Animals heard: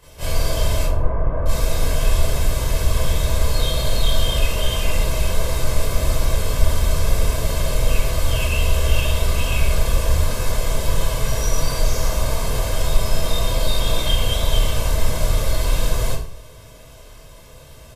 Black-throated Green Warbler, Scarlet Tanager, Veery